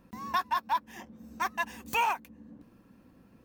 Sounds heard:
speech, laughter, human voice